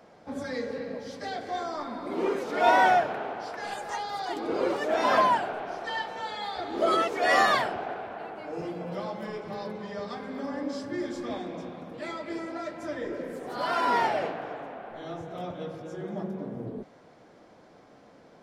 Field recording of the spectator's perspective of a German Regions' League football game in Leipzig's Red Bull Arena, on April 28th 2013. RB Leipzig is playing against FC Magdeburg. The recorder is situated amongst several spectators of all ages, several children are present and heard.
The clip starts of with spectators clapping and drumming rythmically, then you hear the referee whistle, and loud cheering suddenly starts. RB Leipzig has scored 2:0 against Magdeburg. James Brown's "I feel good is played on the P.A. in the distance, and the M.C. announces the player who shot the goal, along with the score, with the emphatic help of the audience.
Recording was conducted in the RB Leipzig fans' block using a Zoom H2, mics set to 90° dispersion.
rb-leipzig, field-recording, cheering, arena, chanting, football, stadium, audience, leipzig, sports, goal